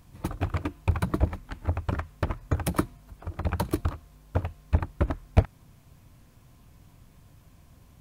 KeyBoard Typing
KeyBoard, computer, typing